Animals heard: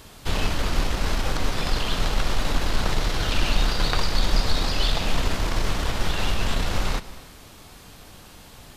Ovenbird, Red-eyed Vireo